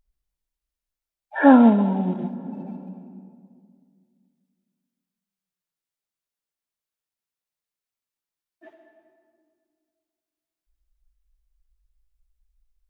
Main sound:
sigh